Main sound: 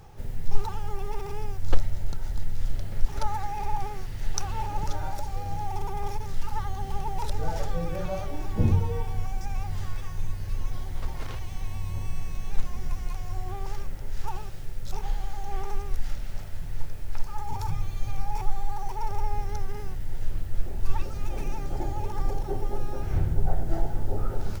mosquito